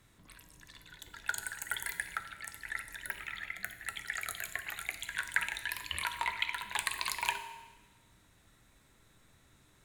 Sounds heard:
liquid